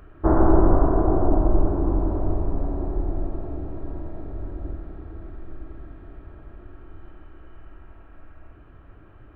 Spooky Surge 2
This is another kind of spooky scary surge that was made with FL.
Spooky, Dark, Train-Station, Electrified, Scary, Surge, 2x-Long